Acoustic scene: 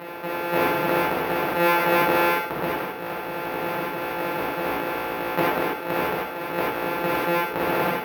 residential area